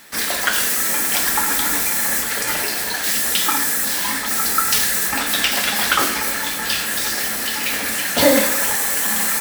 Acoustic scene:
restroom